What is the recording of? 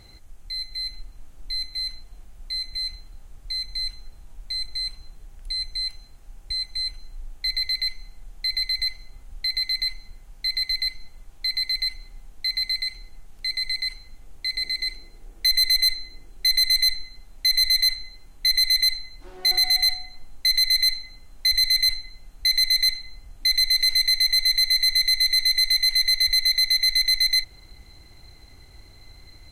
Sound taken from an old alarm clock.